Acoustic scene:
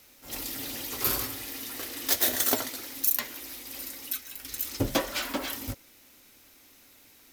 kitchen